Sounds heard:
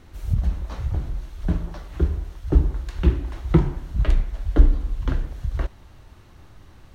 walk and footsteps